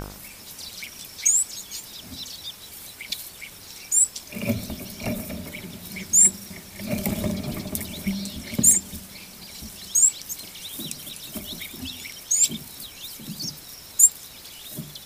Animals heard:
Red-cheeked Cordonbleu